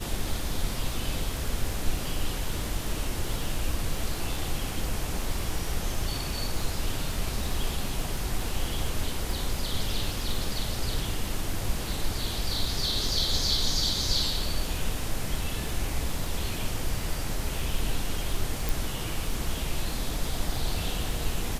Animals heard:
Black-throated Green Warbler, Ovenbird, Red-eyed Vireo